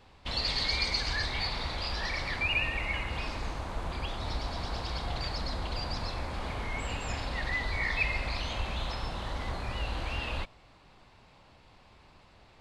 in the park1
Background noises from a municipal park, bird noises and distant car noises. This was recorded on MD with two Sennheiser ME 102 mic capsules worn as binaural microphones.